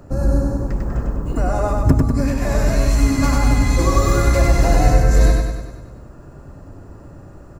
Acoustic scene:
car